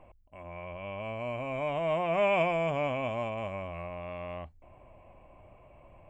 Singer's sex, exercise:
male, scales